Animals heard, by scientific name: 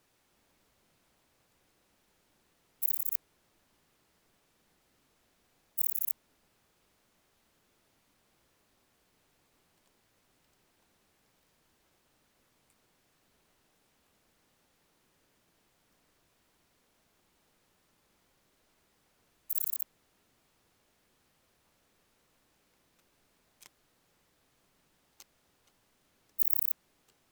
Pachytrachis gracilis